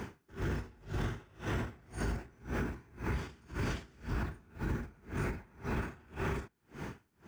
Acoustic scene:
residential area